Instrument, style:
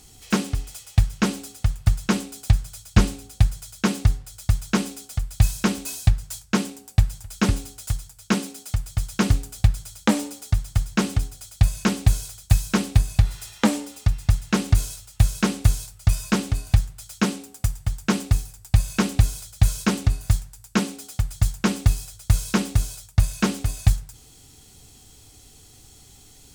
drum kit, rock